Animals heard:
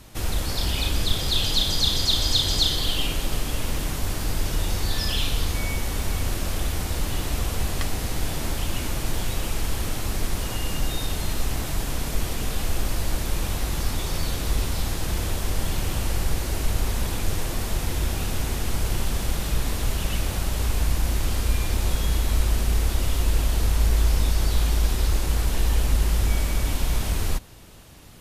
Hermit Thrush, Ovenbird, Red-eyed Vireo